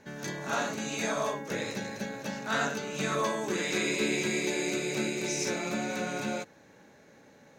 XEX Mixdown
A collection of samples/loops intended for personal and commercial music production. For use
All compositions where written and performed by
Chris S. Bacon on Home Sick Recordings. Take things, shake things, make things.
Indie-folk, whistle, drum-beat, looping, loops, sounds, original-music, indie, bass, drums, harmony, free, piano, acapella, rock, samples, voice, vocal-loops, beat, acoustic-guitar, guitar, synth, melody